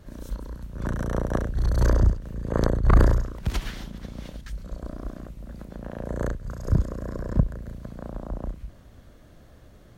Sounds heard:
purr, cat, domestic animals and pets, animal